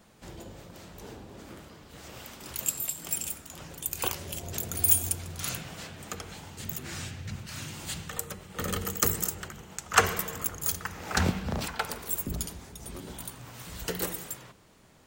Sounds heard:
door open close, footsteps, keychain